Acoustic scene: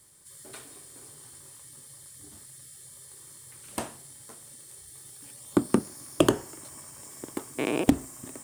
kitchen